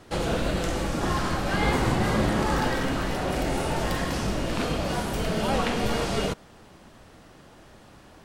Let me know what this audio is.
Field recording from Oslo Central Train station 22nd June 2008. Using Zoom H4 recorder with medium gain. Trying to get recordings of Norwegian speech.